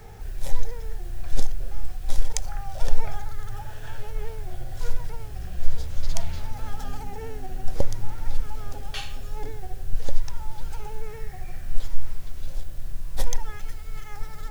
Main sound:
mosquito